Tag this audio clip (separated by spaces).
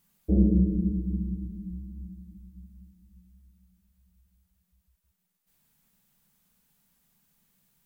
image-to-sound drum Reason processed dare-26 tom tom-drum